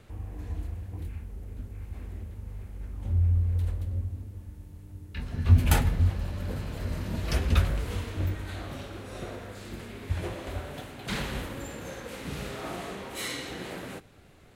minsk hotel liftzurestaurant
I am taking the lift from the 6th floor to the 2end floor, where the restaurant takes place. heading for breakfast.